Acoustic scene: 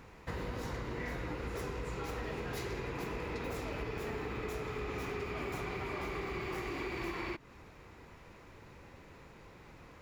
subway station